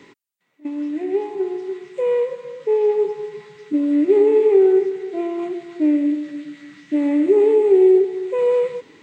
A woman humming
humming, loop